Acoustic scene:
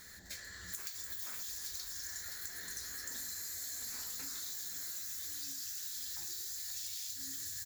restroom